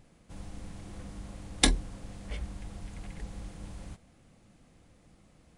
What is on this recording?
Reading disc
My CD player reading a disc.